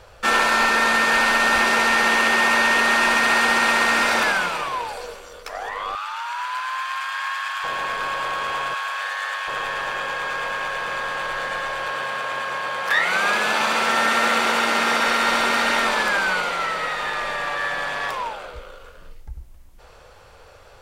a hair dryer at different speeds